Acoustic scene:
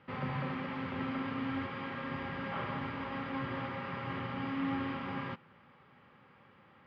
cafe